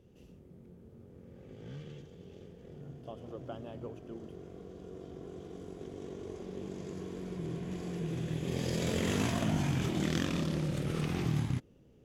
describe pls
motorcycle dirt bike motocross pass by medium speed and jump dirt ramp